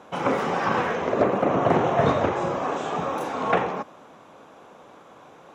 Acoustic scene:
cafe